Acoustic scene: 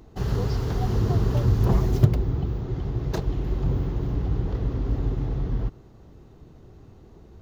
car